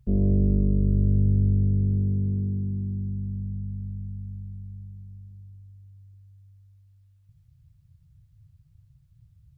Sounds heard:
bowed string instrument, musical instrument, music